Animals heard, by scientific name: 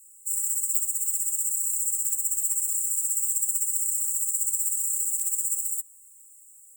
Tettigonia cantans